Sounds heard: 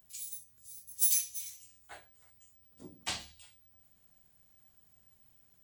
door open close, keychain